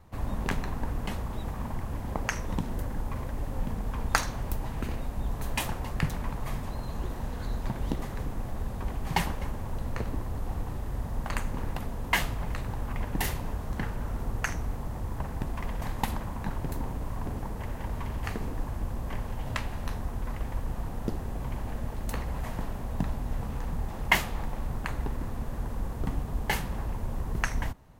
0065 Golf and birds
Playing golf, sounds of the balls and the grills. Birds. Some people talking
20120116